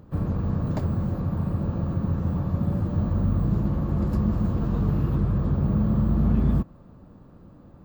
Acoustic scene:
bus